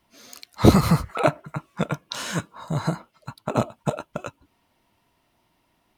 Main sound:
laughter